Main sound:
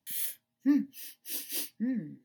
sniff